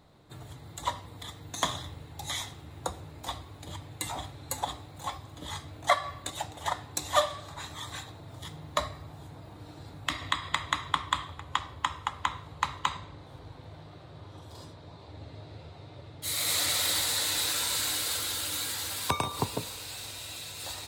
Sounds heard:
cutlery dishes